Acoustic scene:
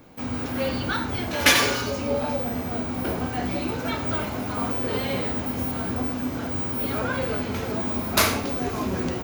cafe